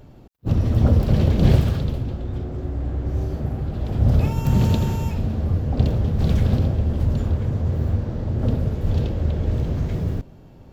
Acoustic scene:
bus